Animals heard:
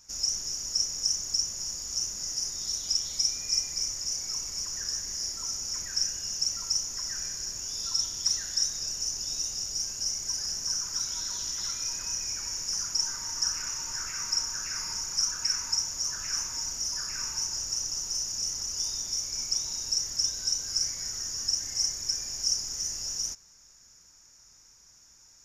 Dusky-capped Flycatcher, Dusky-capped Greenlet, Hauxwell's Thrush, Thrush-like Wren, Wing-barred Piprites, Yellow-margined Flycatcher